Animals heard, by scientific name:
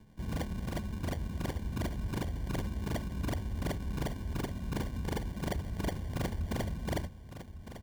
Gryllus pennsylvanicus